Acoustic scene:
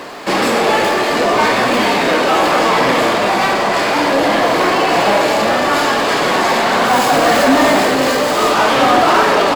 restaurant